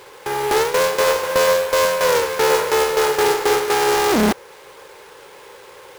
Synth Loop 9
Synth stabs from a sound design session intended for a techno release.
sample, electronic, design, sound, synth, techno, music, loop, experimental, line, stab, pack, oneshot